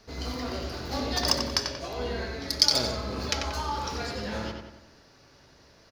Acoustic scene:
restaurant